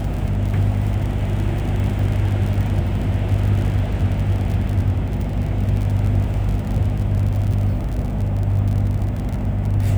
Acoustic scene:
bus